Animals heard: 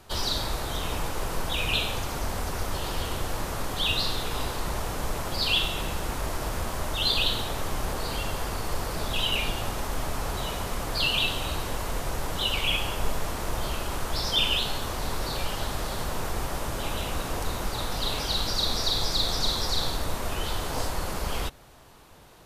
Ovenbird, Red-eyed Vireo